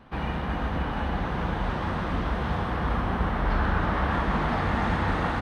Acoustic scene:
street